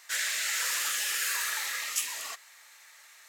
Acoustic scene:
street